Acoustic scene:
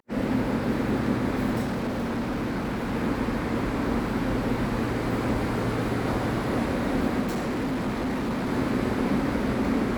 subway station